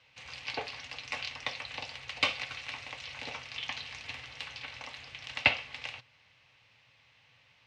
Fried egg
An egg being fried